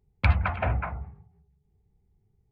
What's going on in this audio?
Bumping Against Metal 2
Low-frequency bump against metal.
It could be used for someone or something bumping into a metal surface.
Low-frequency metallic thud and rumble; mid-frequency and high-frequency metallic hit.
Designed sound effect.
Recording made with a contact microphone.
low-frequency, hit, impact, thudding, metal